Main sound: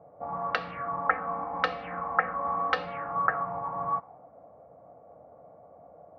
valve